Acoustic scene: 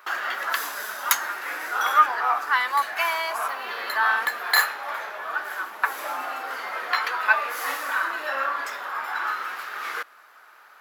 crowded indoor